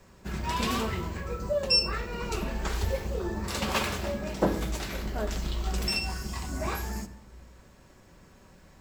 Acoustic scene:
crowded indoor